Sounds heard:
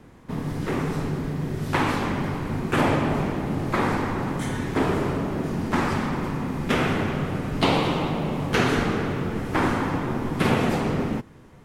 walk and footsteps